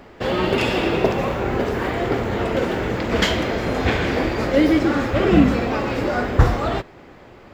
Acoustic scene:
cafe